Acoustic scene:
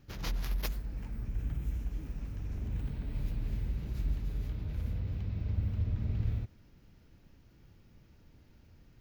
bus